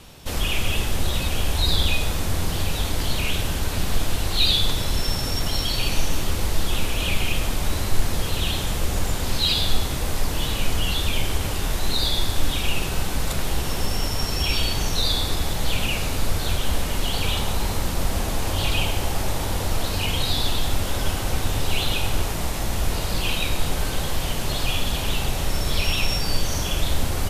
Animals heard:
Black-throated Green Warbler, Blackburnian Warbler, Blue-headed Vireo, Eastern Wood pewee, Red-eyed Vireo